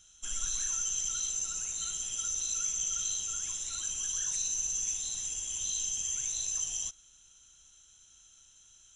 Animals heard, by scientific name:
Leptodactylus fuscus